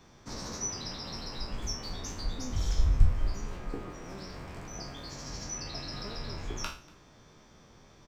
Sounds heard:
bird, wild animals, animal